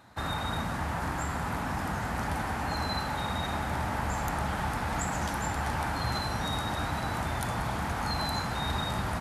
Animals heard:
Black-capped Chickadee